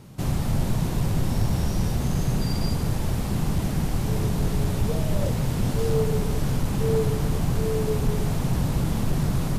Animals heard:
Black-throated Green Warbler, Mourning Dove